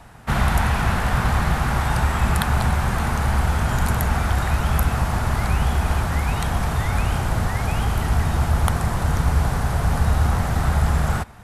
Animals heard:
Northern Cardinal